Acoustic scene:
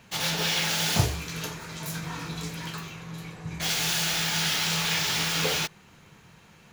restroom